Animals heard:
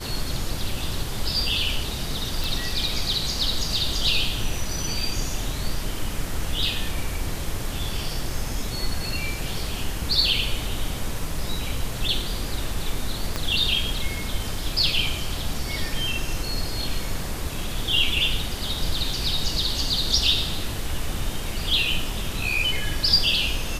Black-throated Green Warbler, Eastern Wood pewee, Ovenbird, Red-eyed Vireo, Wood Thrush